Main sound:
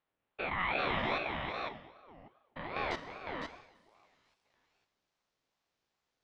throat clearing